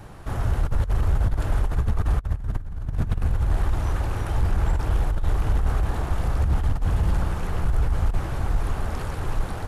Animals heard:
Song Sparrow